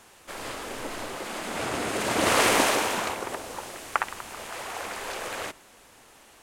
waves pebble beach frothy close1
waves pebble beach frothy close